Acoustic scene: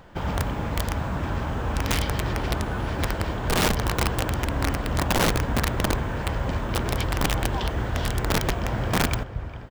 residential area